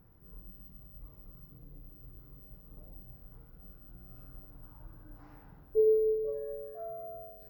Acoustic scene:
elevator